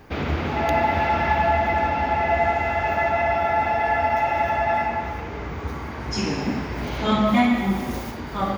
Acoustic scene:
subway station